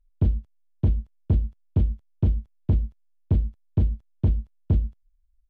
097-heavy-kick-loop
bassdrum, kick, kickdrum